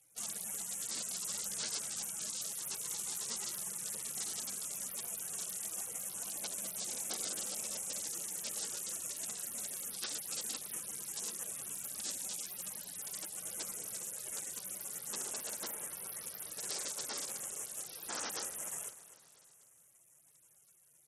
reverbed subway